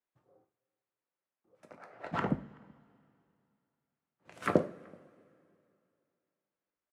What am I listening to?
Recording of me closing a book a few times in the most detailed way i could
Recorded with Sony HDR PJ260V then edited with Audacity